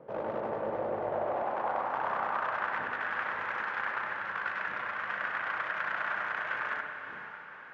Top Fuel 4 - Santa Pod (C)
Recorded using a Sony PCM-D50 at Santa Pod raceway in the UK.
Motor-Racing, Dragster, Race, Drag-Racing